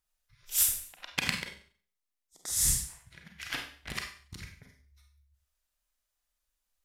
cola-bottle
a plastic cola bottle opened and closed.